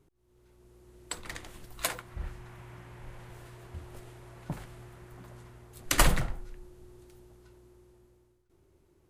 open door knob, step out, close door
Open the door with a somewhat rattly knob, step out, and close the door behind you.
Hear all of my packs here.
close, door, doorknob, knob, open, shut, slam